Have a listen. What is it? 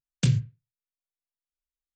⇢ GREAT Tom Real Top
Real Tom. Processed in Lmms by applying effects.